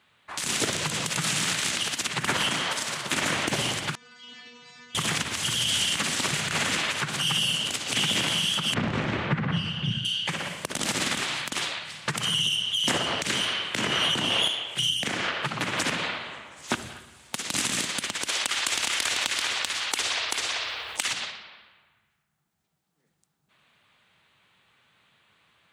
Fireworks in Silo
I let off fireworks inside a silo. Unfortunately the best audio I got was from the gopro inside. In the beginning you hear the door slam, then the hissing of the fire shower which lights all the other fireworks - then things go crazy.